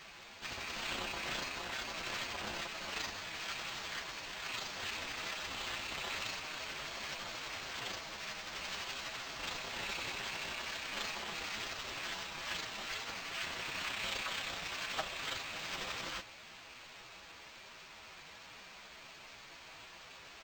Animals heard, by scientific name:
Gampsocleis glabra